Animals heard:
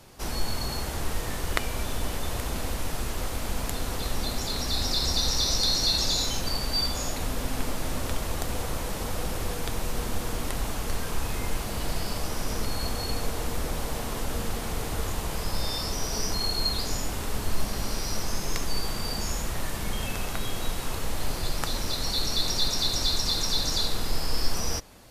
Black-throated Green Warbler, Hermit Thrush, Ovenbird